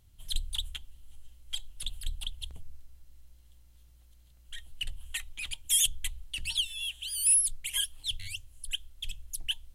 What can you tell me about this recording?
window cleaning
The squeaky sound while cleaning glass. This file is first with a soft cloth, then very squeaky with some foam cloth, then last very deep with a different type of soft cloth. Recorded with a Cold Gold contact mic into a Zoom H4.
mirror, wipe, request, contact, squeak, life, foley, glass, cleaning